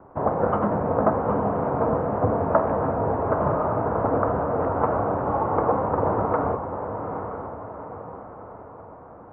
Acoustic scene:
subway station